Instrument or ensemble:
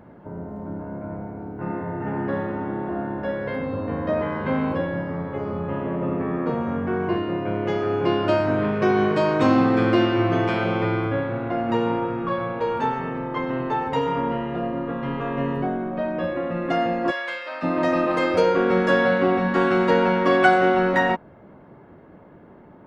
solo piano